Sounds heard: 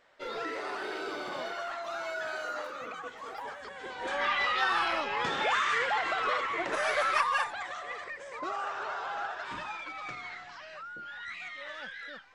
laughter, human voice